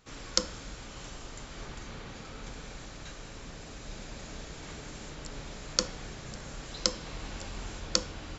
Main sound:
valve